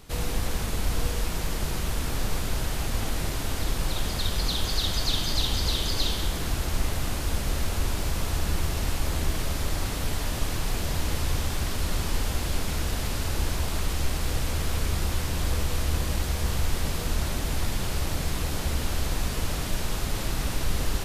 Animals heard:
Mourning Dove, Ovenbird